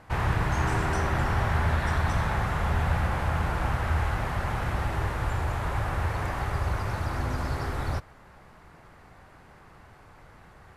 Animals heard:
Common Yellowthroat, Downy Woodpecker